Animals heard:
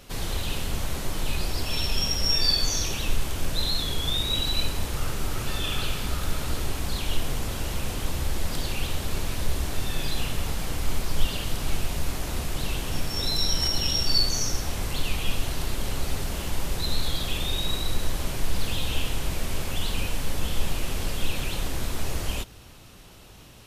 American Crow, Black-throated Green Warbler, Blue Jay, Eastern Wood pewee, Red-eyed Vireo